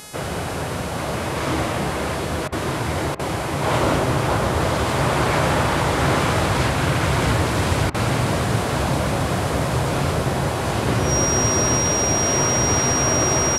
Just a nice gentle wave and water sound clip